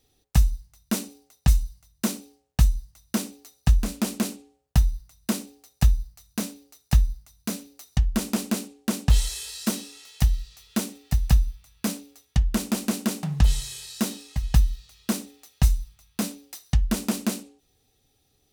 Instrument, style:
drum kit, rock